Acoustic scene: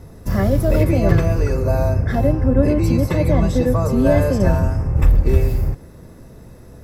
car